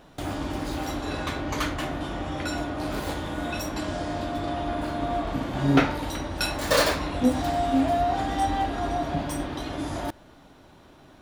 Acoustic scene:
restaurant